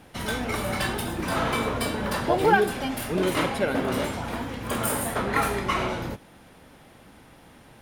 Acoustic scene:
crowded indoor